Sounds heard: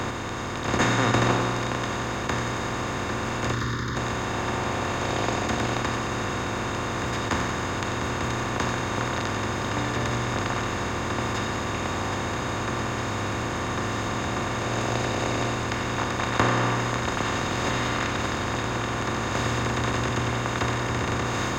keyboard typing, phone ringing